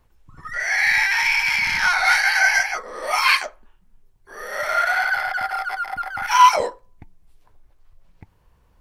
Another variation on the pterodactyl sound
alien, dinosaur, raptor